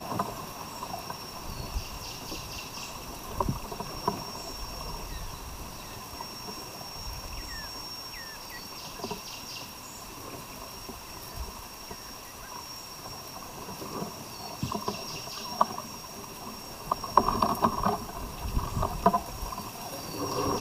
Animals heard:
African Emerald Cuckoo, Cinnamon Bracken-Warbler